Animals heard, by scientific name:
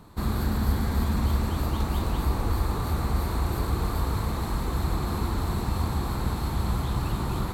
Neocicada hieroglyphica